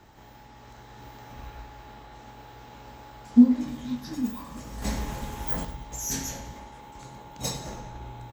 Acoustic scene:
elevator